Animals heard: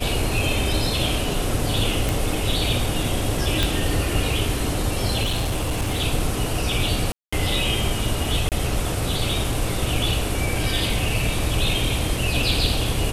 Red-eyed Vireo, Wood Thrush